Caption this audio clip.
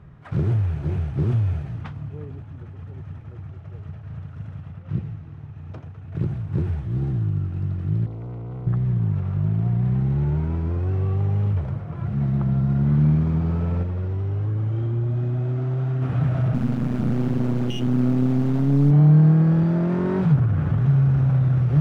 field recording of yamaha motorbike with sanken cs3e mic. Can't remember the model but was very powerful.